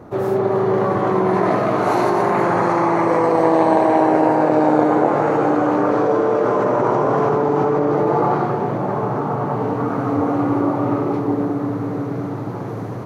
An airplain Flighting over the boat.